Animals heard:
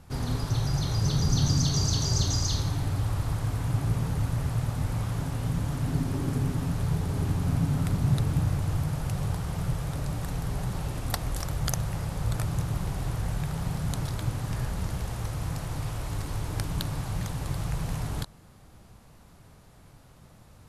Ovenbird